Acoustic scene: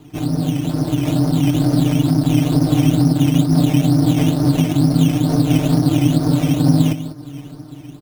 subway